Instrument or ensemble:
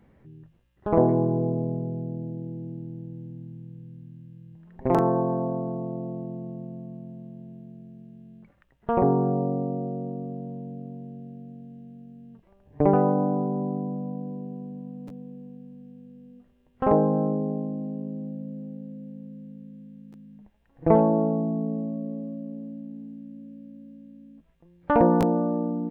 electric guitar